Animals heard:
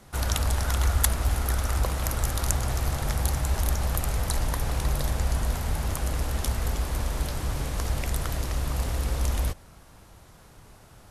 American Crow